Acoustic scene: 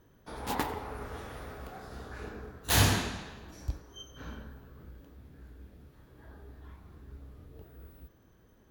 elevator